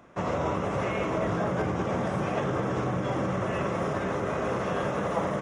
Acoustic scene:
subway